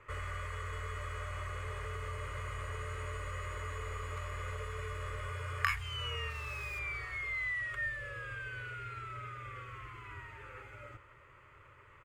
Quantum Fireball EX - 5400rpm - BB
A Quantum (G3 PowerMacs came with them) hard drive manufactured in 1998 close up; spin up and spin down.
(FIREBALL EX6.4A)